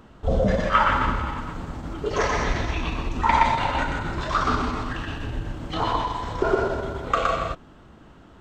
Fingers of death swirl water in a glass bowl in the sink of horrors.
splash, fake